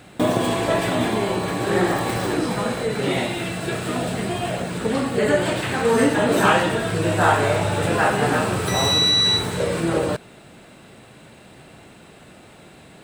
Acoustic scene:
restaurant